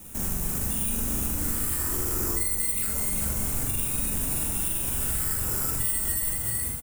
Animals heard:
Black-capped Chickadee, Black-throated Green Warbler, Hermit Thrush, Red-eyed Vireo